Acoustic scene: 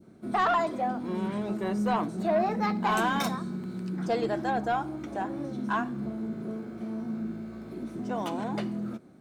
restaurant